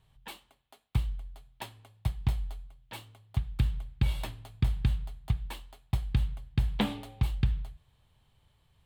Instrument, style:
drum kit, rock